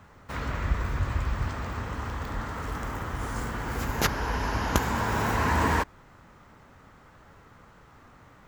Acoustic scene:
street